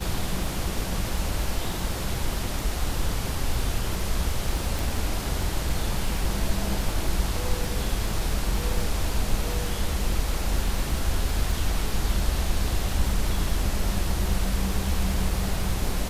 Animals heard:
Mourning Dove